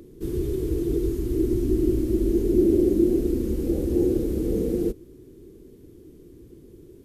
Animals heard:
White-crowned Sparrow, unidentified bird